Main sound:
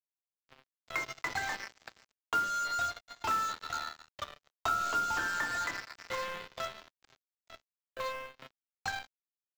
piano